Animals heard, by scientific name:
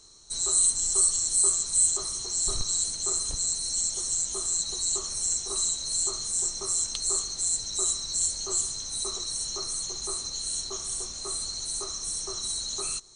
Boana faber